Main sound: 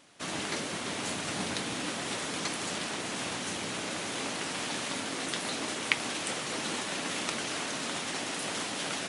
rain